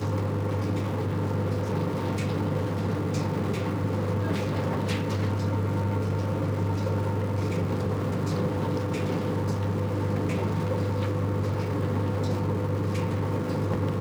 sonicsnaps LBFR Bhaar,Estella
Here are the recordings after a hunting sounds made in all the school. It's a dryer
Binquenais, sonicsnaps